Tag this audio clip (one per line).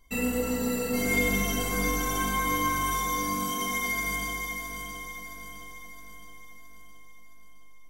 ambient
background
deep
effect
emergency
futuristic
fx
hover
impulsion
pad
Room
sci-fi
sound-design
space
spaceship
starship